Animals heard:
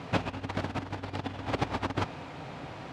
Red-eyed Vireo